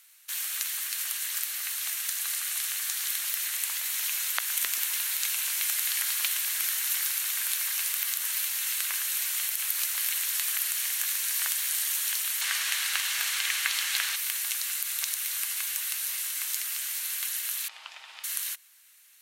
frying food on a stove top skillet